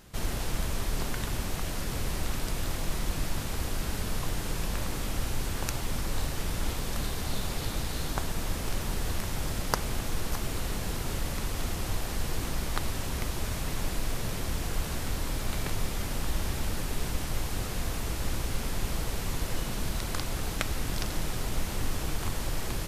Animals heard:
Ovenbird